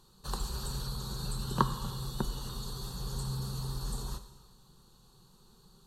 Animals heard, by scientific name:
Neocicada hieroglyphica